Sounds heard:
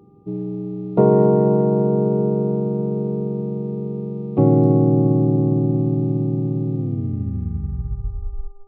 piano, keyboard (musical), musical instrument, music